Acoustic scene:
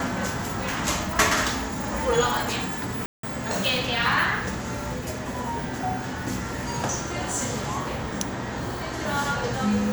crowded indoor